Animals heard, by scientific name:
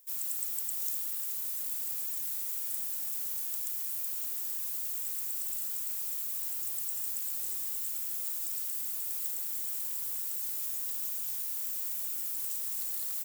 Decticus albifrons